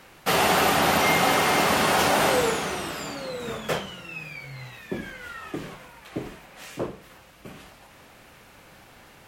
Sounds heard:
footsteps, phone ringing, vacuum cleaner